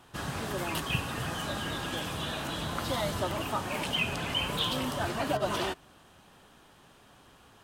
Peoples Square Gardeners
Recording of gardeners and people in People's Square using a Canon D550. The gardeners are clipping the bushes. People are walking by, talking and enjoying the park.
tourists, clip, voices